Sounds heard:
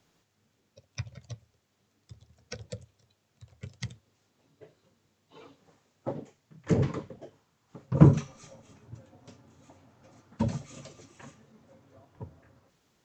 keyboard typing, window open close